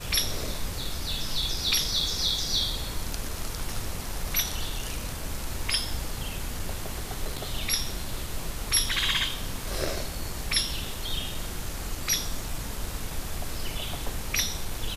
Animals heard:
Hairy Woodpecker, Ovenbird, Red-eyed Vireo